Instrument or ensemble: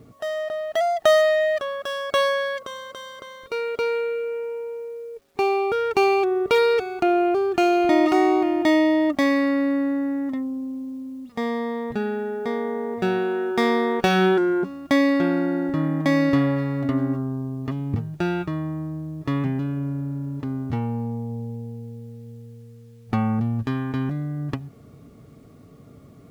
acoustic guitar